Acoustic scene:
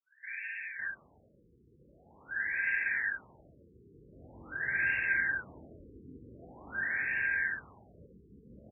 street